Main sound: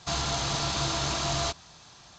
fan